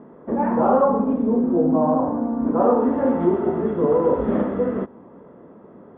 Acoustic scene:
cafe